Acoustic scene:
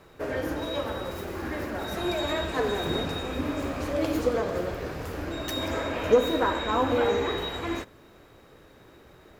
subway station